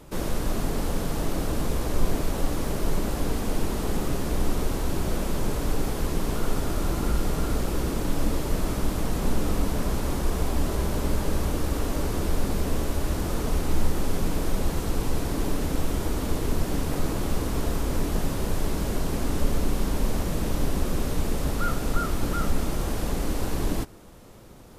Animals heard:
American Crow